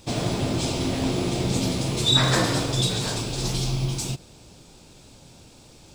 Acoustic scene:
elevator